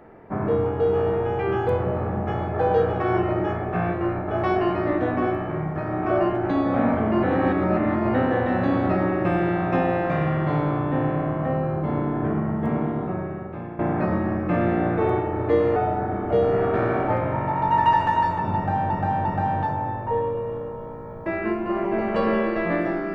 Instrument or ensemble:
solo piano